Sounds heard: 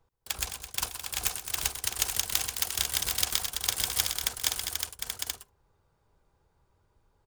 typewriter, typing, domestic sounds and home sounds